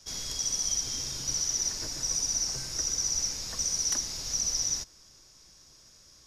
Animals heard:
Amazonian Grosbeak, Little Tinamou